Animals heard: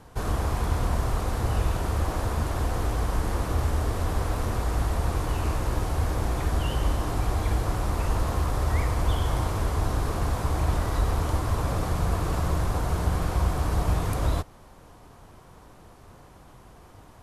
Gray Catbird